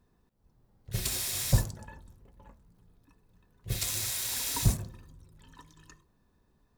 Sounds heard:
sink (filling or washing), domestic sounds and home sounds